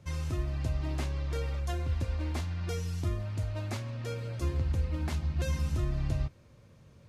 relaxing outro music use it for whatever you want to use it for!
made with splash